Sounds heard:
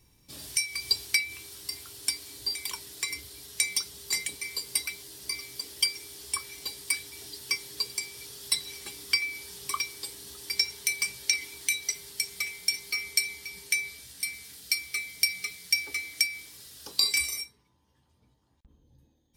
cutlery dishes, running water